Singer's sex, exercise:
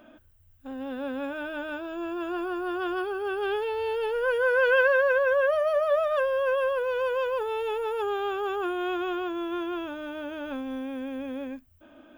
female, scales